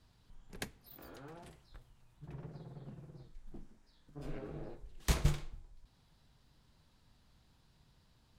ns doorOutside
A creaky front door - recorded from the outside
outside, door